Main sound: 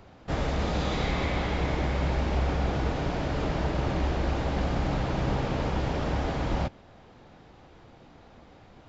fan